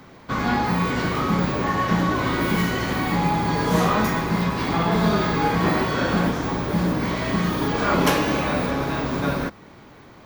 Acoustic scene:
cafe